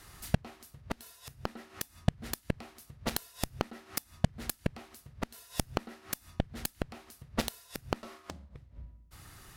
A drum beat with syncopated hihat pattern. Compressed.